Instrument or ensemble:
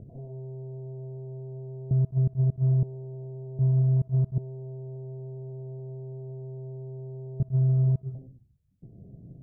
renaissance organ